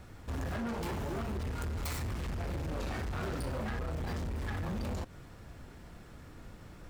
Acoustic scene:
restaurant